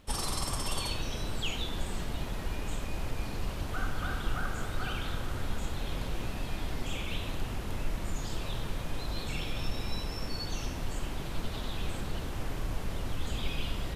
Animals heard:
American Crow, Black-capped Chickadee, Black-throated Green Warbler, Blue-headed Vireo, Eastern Wood pewee, Red Squirrel, Red-eyed Vireo, Tufted Titmouse, Unknown Mammal